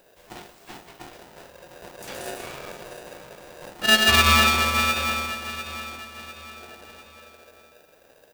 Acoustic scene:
elevator